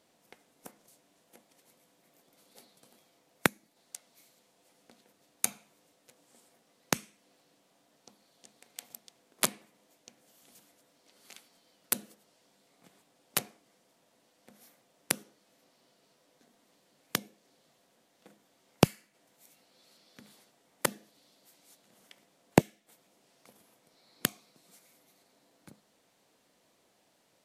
A collection of sounds made by manipulating small wooden scrabble tiles in various ways to get effects for a game.